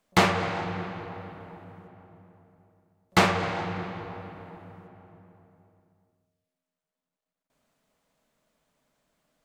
Davul(Greek ethnic instrument) Beat Recorded in Delta Studios. Double Beat.
Effect used: Deep Verb Double Space Designer